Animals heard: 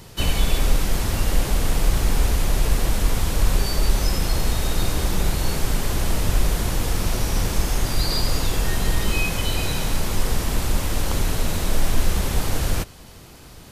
Black-throated Green Warbler, Eastern Wood pewee, Hermit Thrush, Wood Thrush